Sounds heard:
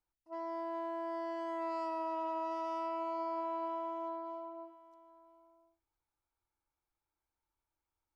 wind instrument and woodwind instrument, musical instrument, music